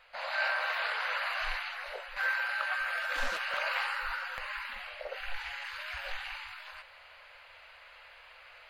Mike's Afternoon In Suburbia - Wind Chimes Enveloped
windchimes with some birds near the end. I lost the foam head for the mic... it's kind of relaxing, I'm sure with some editing it could sound better ..
9:00am outside my neighboors house.
oriental, ambient, wind, chimes, meditation, zen